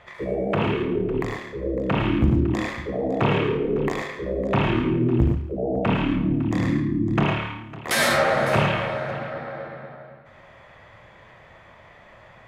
Robotic loop
a little loop, with synth drums and bass, made on ableton 5
drums, loop, synth